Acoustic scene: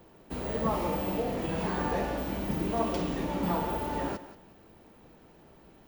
cafe